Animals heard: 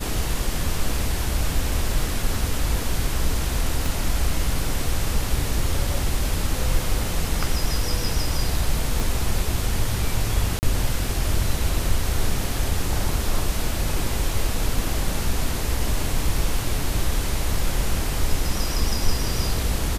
Yellow-rumped Warbler